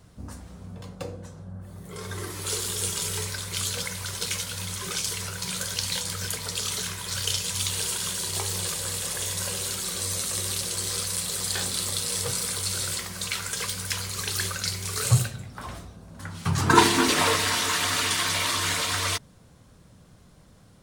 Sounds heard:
footsteps, running water, toilet flushing